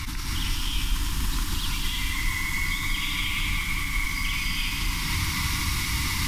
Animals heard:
Pileated Woodpecker, Pine Warbler, Red-eyed Vireo